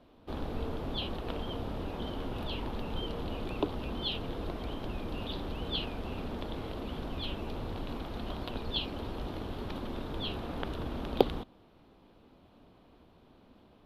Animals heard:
Hawaii Amakihi, Red-billed Leiothrix